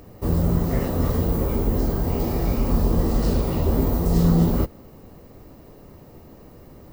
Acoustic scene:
elevator